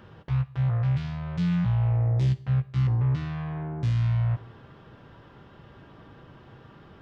Grey Bas - c - 110 BPM-01
110bpm, bas, loop